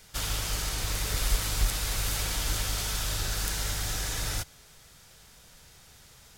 Water evaporating once dropped onto a hot pan - take 9.
evaporate, hiss, ice, kitchen, steam, vapour, water